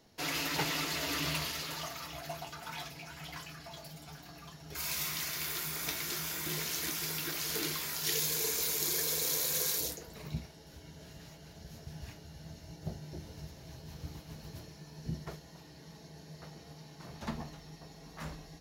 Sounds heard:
door open close, footsteps, running water, toilet flushing